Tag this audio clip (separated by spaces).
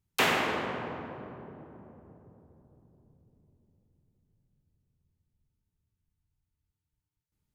Impulse Plate IR Response Reverb